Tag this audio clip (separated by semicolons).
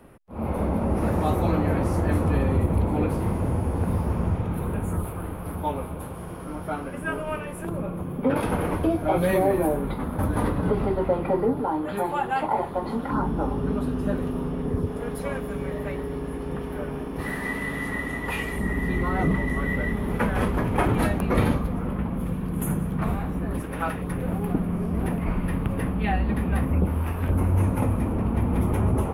transport; tube; london; london-underground; train; underground